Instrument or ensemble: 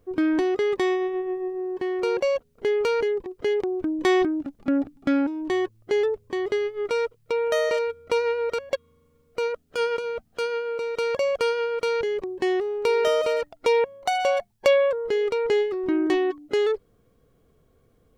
acoustic guitar